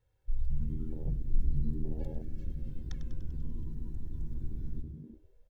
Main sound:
mosquito